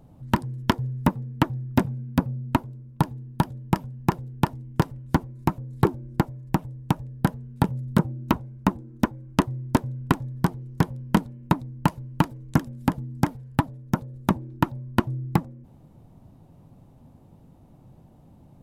playing the drum
tocando no tambor
Gravado para a disciplina de Captação e Edição de Áudio do curso Rádio, TV e Internet, Universidade Anhembi Morumbi. São Paulo-SP. Brasil.
beat, beating, drums